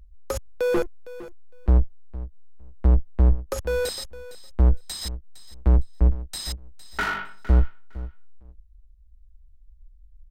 This loop has been created using program garageband 3 using a drum kitharder of the same program